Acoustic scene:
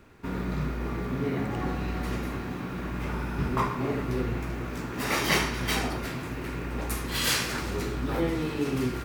cafe